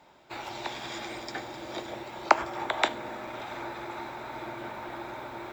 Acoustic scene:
elevator